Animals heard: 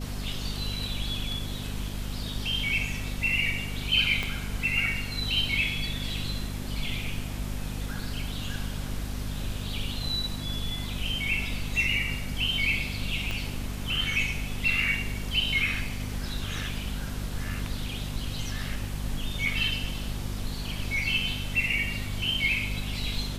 American Crow, American Robin, Black-capped Chickadee, Black-throated Green Warbler, Eastern Kingbird, Mallard, Red-eyed Vireo